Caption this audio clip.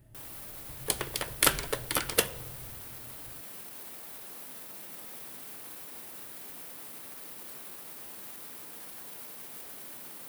This sound is when someone takes soap in the bathroom to clean its hands.
UPFCS12, campus-upf, bathroom